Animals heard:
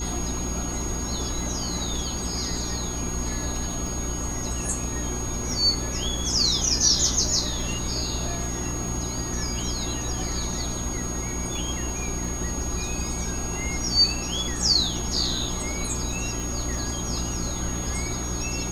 Common Tody-Flycatcher, Rufous-collared Sparrow, Slate-throated Redstart, Yellow-backed Oriole